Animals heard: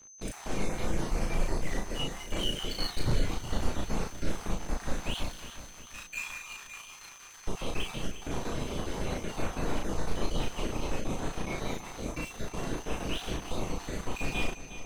Iiwi